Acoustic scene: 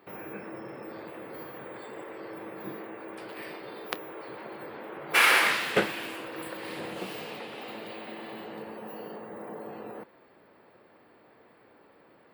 bus